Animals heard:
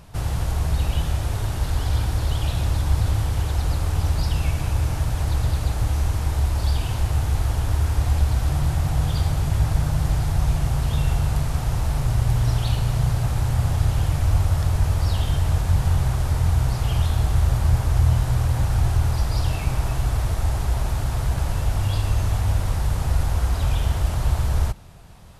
Red-eyed Vireo